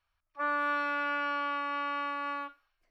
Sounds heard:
wind instrument and woodwind instrument, musical instrument, music